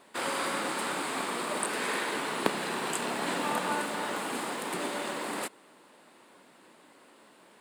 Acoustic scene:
residential area